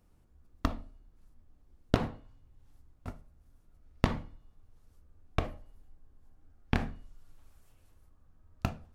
Hitting Ball
ball, hit, metal